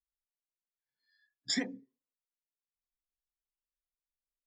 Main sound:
sneeze